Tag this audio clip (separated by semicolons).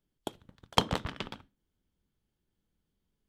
bum; falling; wood